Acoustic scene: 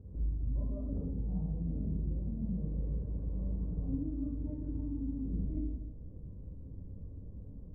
car